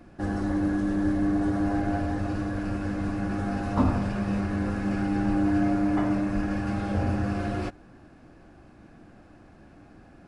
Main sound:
sneeze